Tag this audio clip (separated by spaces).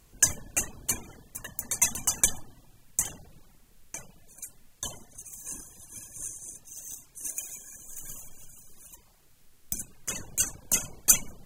sfx field-recording